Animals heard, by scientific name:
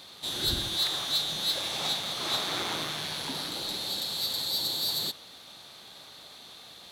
Neocicada hieroglyphica